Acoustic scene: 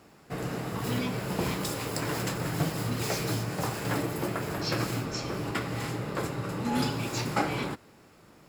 elevator